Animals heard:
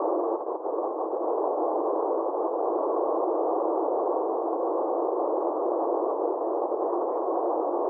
Hawaii Amakihi